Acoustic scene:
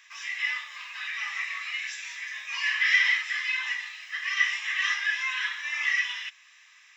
crowded indoor